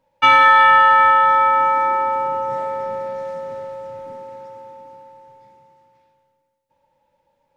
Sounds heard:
church bell, percussion, musical instrument, music, bell